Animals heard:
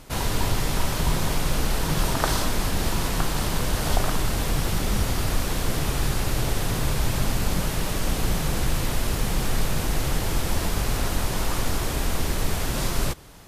Yellow-bellied Sapsucker